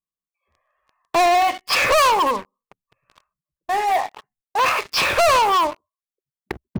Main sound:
sneeze